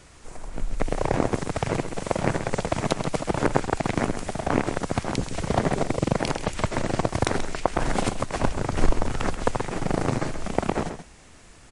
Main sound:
footsteps